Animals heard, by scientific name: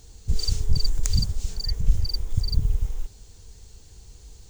Gryllus campestris